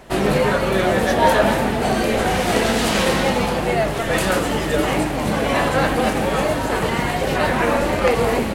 High Street of Gandia (Valencia, Spain)
Soundscape recording made from the Gandia high street (Valencia, Spain) in the afternoon. There is a constant change with the moving sounds of people who walk and talk around.
Recorded with Zoom H4n about 19h00 on 12-11-2014
walking, children, people, street, stores